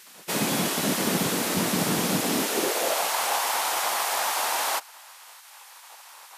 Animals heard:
Hermit Thrush